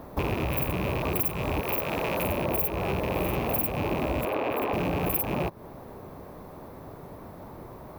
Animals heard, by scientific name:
Pholidoptera griseoaptera